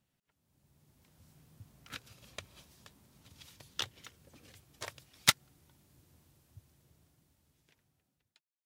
opening cd case
case, 2